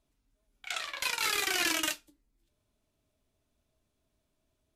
One of those bendy straw tube things